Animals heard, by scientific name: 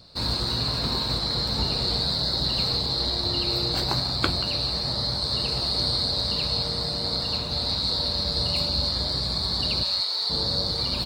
Cyclochila australasiae